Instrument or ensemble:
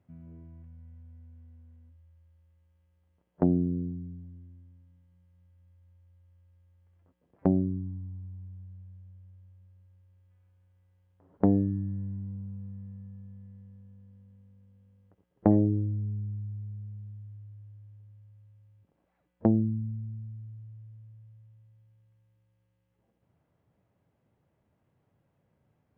electric guitar